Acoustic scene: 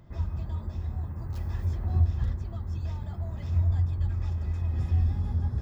car